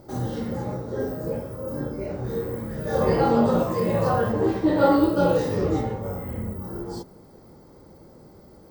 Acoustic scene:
crowded indoor